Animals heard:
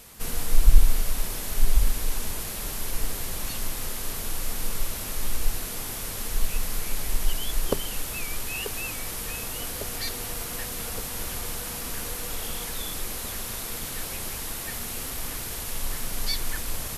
Erckel's Francolin, Hawaii Amakihi, Red-billed Leiothrix